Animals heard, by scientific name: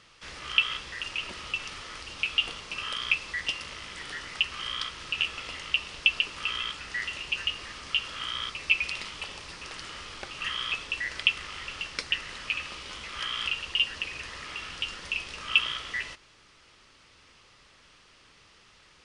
Boana bischoffi, Scinax perereca, Sphaenorhynchus surdus